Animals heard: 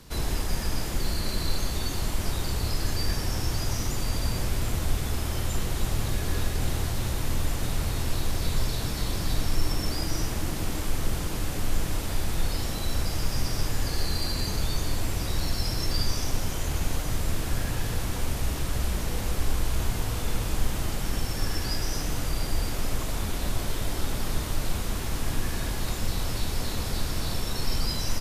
Black-capped Chickadee, Black-throated Green Warbler, Blue Jay, Ovenbird, Winter Wren